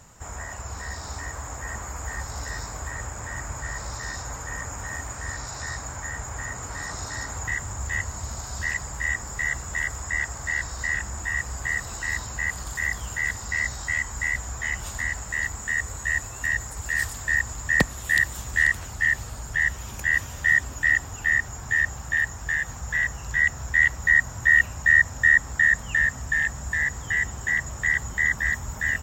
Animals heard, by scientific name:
Neocurtilla hexadactyla